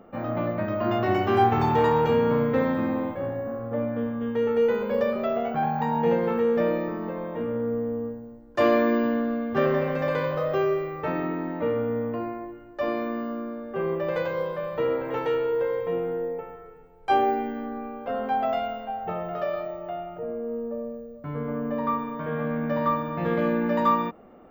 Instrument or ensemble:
solo piano